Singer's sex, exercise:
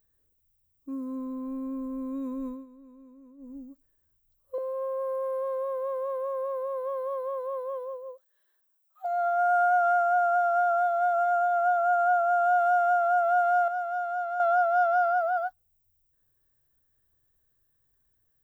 female, long tones